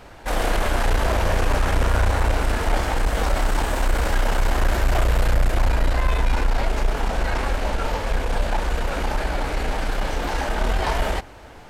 LA RAMBLA street ambience horse and chariot barcelona
This recording is done with the roalnd R-26 on a trip to barcelona chirstmas 2013.
street, cars, people, car, city, f, field-recording, traffic